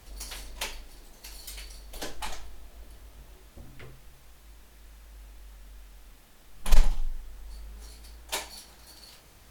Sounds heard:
door open close, keychain